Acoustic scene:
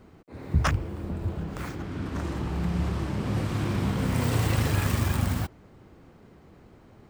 residential area